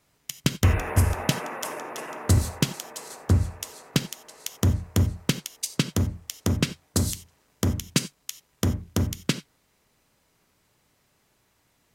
Circuit 11 - Drum 1
Drum Loop
90 BPM
Key of F Minor